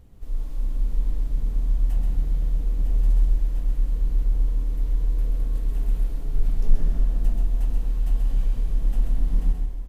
lastenaufzug kassel 1
freight elevator, theatre Kassel, recorded with edirol R-09 and OKM II stereo microphone
field-recording, freight-elevator, kassel